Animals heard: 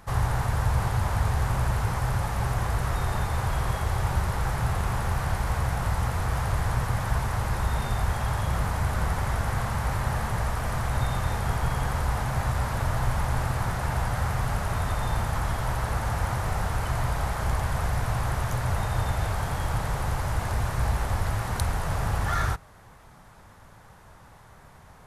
American Crow, Black-capped Chickadee